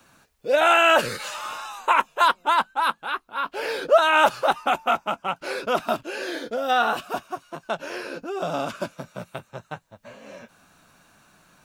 smích muž zvláštní3
laughter, male, man, fun